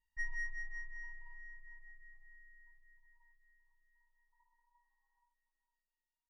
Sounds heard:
keyboard (musical), musical instrument, music